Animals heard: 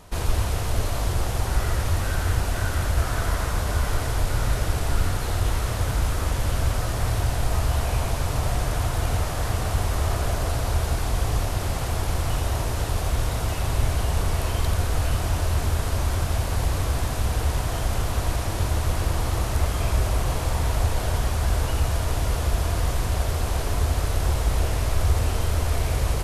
American Crow